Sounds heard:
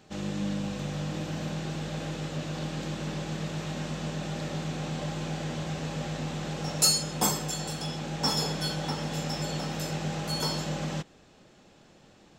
coffee machine, cutlery dishes, microwave